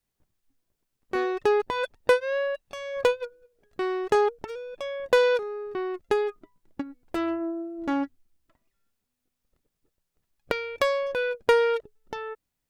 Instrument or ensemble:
acoustic guitar